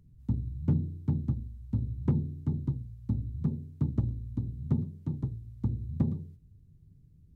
short rhytm and drum bits. Good to have in your toolbox.
bits, fragments, lumps, music, toolbox